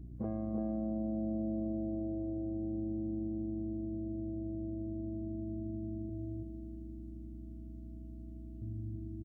Recording of an open A-string of a Fender Stratocaster. Processed to remove noise.
a-string, clean, electric-guitar, fender-stratocaster, guitar